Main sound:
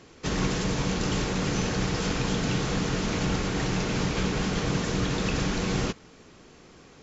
pump